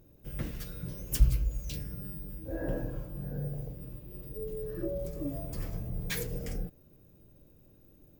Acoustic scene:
elevator